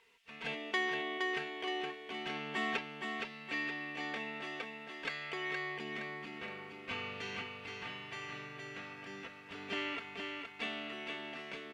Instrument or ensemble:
acoustic guitar